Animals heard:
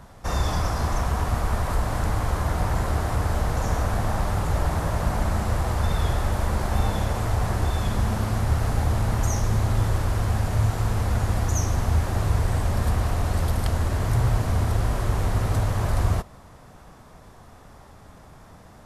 Blue Jay, Eastern Kingbird